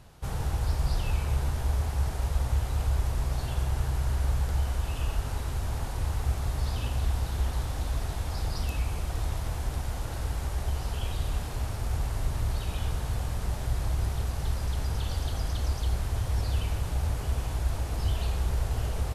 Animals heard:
Ovenbird, Red-eyed Vireo